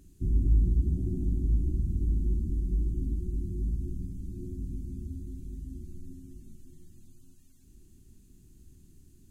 Sci-Fi Horror Ambience
A sci-fi horror ambient track made from distorted mouth noises.
uneasy, mouthness, science-fiction, unease, mouth, ambience, stereo, horror, atmosphere, mouthymouth, ambient, drone, ominous, dark, atmospheric, sci-fi, scifi